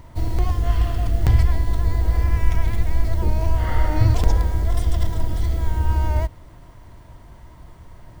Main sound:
mosquito